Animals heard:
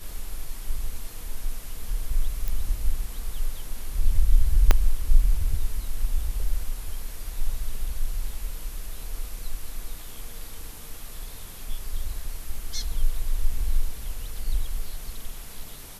Eurasian Skylark, Hawaii Amakihi